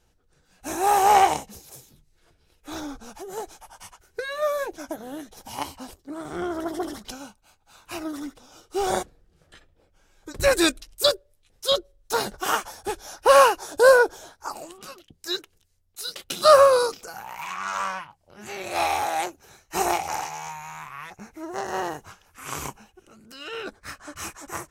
Male screaming very close to the mic
Own personal scream I did for my movie Rain Machine
It's magical to add secretly your own voice to an actor
crazy, falling, pain, yell